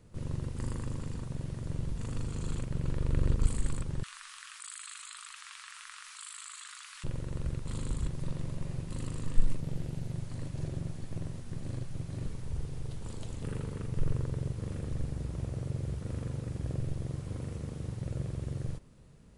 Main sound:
cat meow